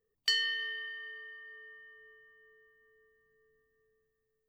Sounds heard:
bell